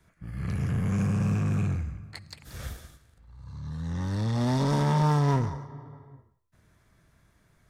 One of the "Bull" sounds I used in one play in my theatre.
breathe, bull, monster, roar